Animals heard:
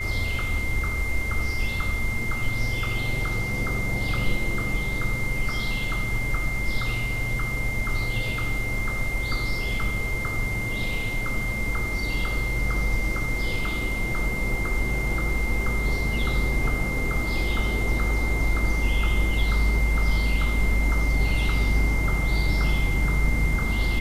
Black-throated Blue Warbler, Eastern Chipmunk, Ovenbird, Red-eyed Vireo